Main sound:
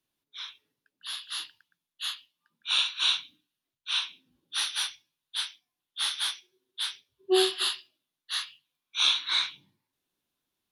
sniff